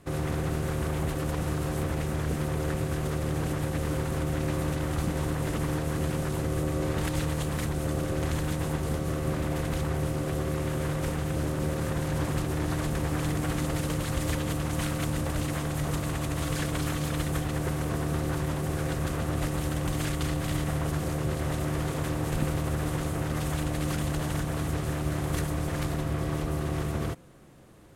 Moottorivene, kumivene, ajoa / Rubber boat, motorboat, start, fast running, stopping, waves splatter against the boat, Yamaha 20 h.p. outboard motor
Käynnistys ja kovaa, nopeaa ajoa aallokossa veneen keulassa, läiskettä aaltoja vasten, pysähdys, moottori sammuu. Yamaha, 20 hv perämoottori.
Paikka/Place: Suomi / Finland / Pori
Aika/Date: 30.07.1993
Boat, Boats, Dinghy, Field-recording, Finland, Finnish-Broadcasting-Company, Kumivene, Moottorivene, Motorboat, Outboard-engine, Rubber-boat, Soundfx, Suomi, Tehosteet, Vene, Veneet, Veneily, Vesiliikenne, Waterborne-traffic, Yle, Yleisradio